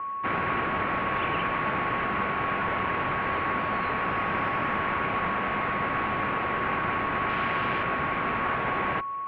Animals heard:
Black-throated Blue Warbler, Red-eyed Vireo